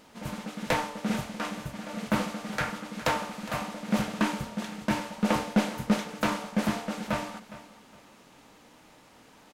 This is a recording I ade of my drum kit back in 2014 after receiving a new snare drum. Note that the head that came on the snare has since been replaced, so a new recording may be in order at some point.
sound-demonstration, binaural, music, drum-kit, percussion, improv